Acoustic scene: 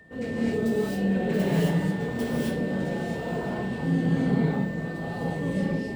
crowded indoor